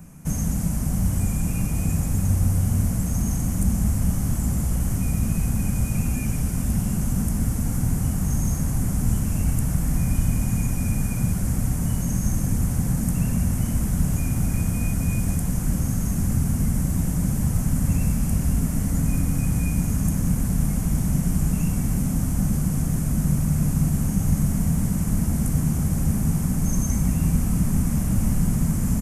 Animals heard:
Black-capped Chickadee, Tufted Titmouse